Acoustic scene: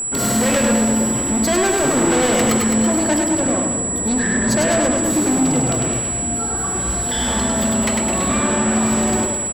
restaurant